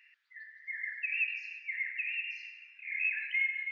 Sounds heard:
bird, wild animals, animal